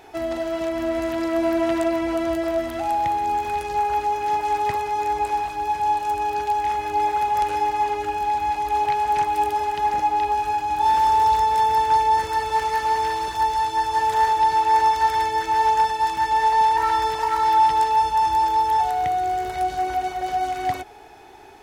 Ethno Folk Native-American Flute Atmosphere Atmo Amb Sad Meditative Mood Cinematic Surround
Amb, Ambient, Atmo, Atmosphere, Chill, Cinematic, Dark, Drone, Ethno, Film, Flute, Folk, Meditative, Mood, Movie, Native-American, Relax, Sad, Spa, Surround